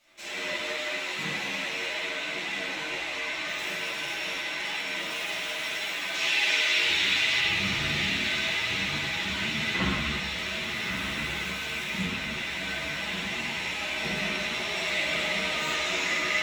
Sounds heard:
running water, vacuum cleaner, wardrobe drawer open close